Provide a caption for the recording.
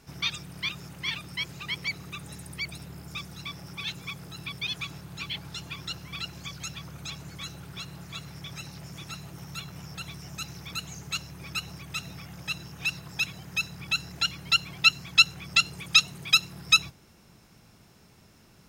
Black-winged Stilts angrily calling as they overfly me